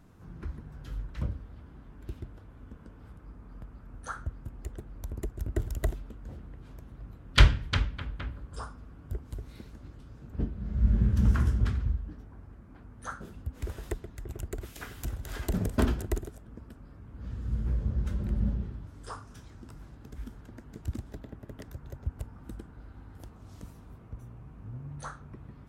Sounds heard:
keyboard typing, phone ringing, wardrobe drawer open close